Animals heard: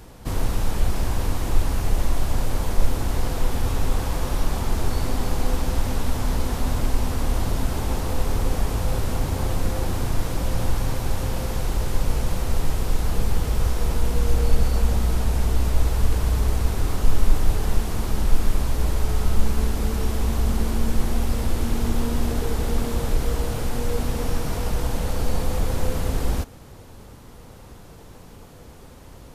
Black-throated Green Warbler